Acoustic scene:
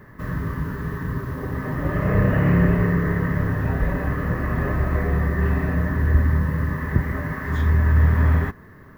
street